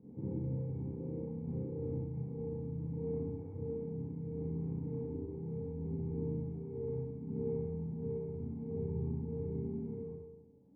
image drone
Two minutes long drone created from image of waves using SonicPhoto